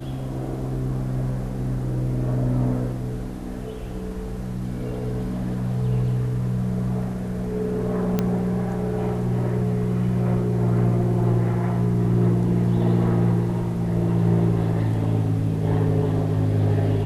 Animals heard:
Red-eyed Vireo